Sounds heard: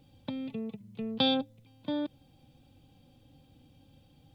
electric guitar, guitar, plucked string instrument, musical instrument, music